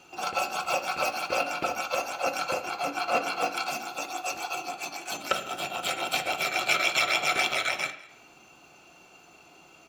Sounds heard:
tools